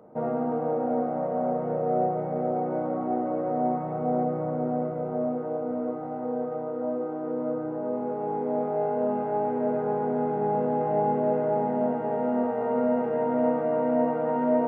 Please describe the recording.
A peaceful music piece